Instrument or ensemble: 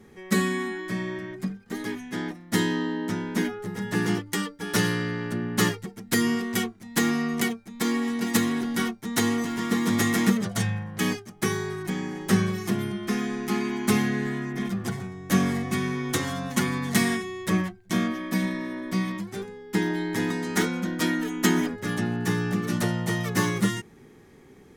acoustic guitar